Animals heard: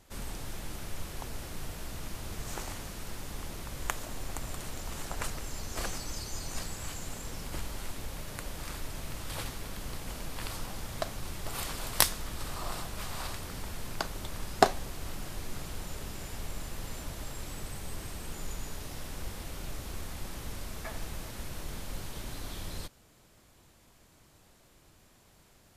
Blackburnian Warbler, Golden-crowned Kinglet, Ovenbird